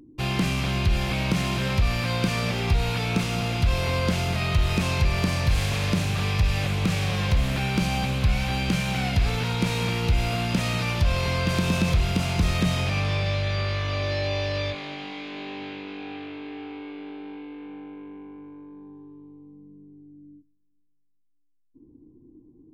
Rock Music
Genre: Rock
I'm using FL Studio on this one with some free VST and didn't expect to be awesome lol.